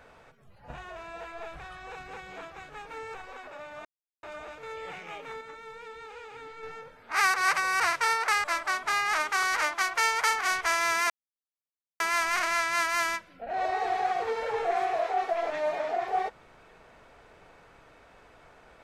hunting horn players team registered at a hunting horn contest in Montgivray (France)
france, horn, hunting, traditions